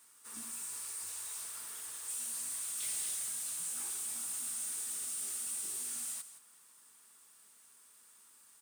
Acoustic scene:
restroom